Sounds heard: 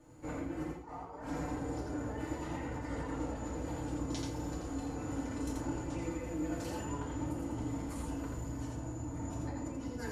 dog, domestic animals and pets, animal